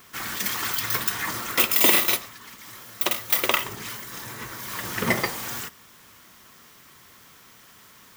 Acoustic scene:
kitchen